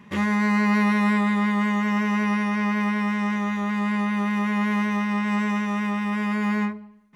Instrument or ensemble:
cello